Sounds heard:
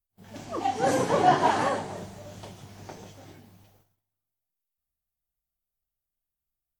crowd, laughter, human group actions, human voice